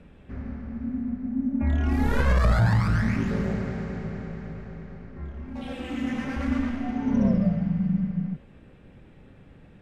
goldfish racing (water)
This little ditty is one of my own electronic beats run through a doppler plugin and added reverb/delay. The effect is really cool.
ambient, soundscape